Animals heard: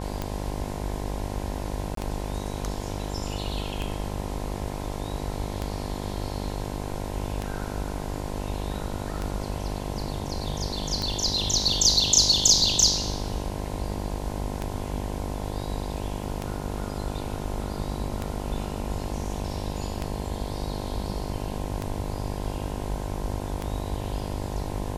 American Crow, Eastern Wood-Pewee, House Wren, Ovenbird, Red-eyed Vireo